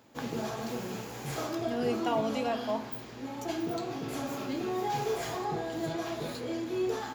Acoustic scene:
cafe